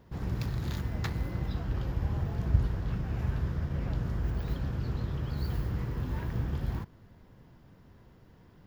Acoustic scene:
park